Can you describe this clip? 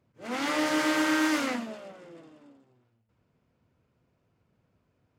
Hoover dirt
Re-mix of this::
Trying to make it sound like a synth hoover.